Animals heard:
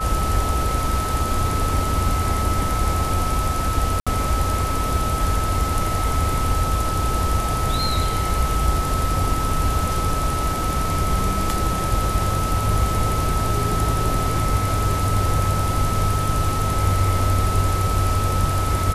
Eastern Wood-Pewee